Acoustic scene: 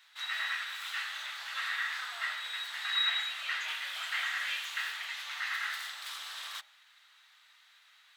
subway station